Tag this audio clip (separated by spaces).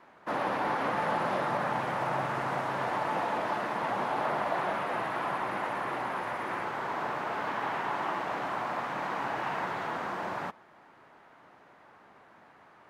ambience Crickets field-recording R4 reed traffic wind